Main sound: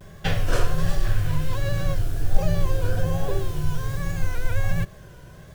mosquito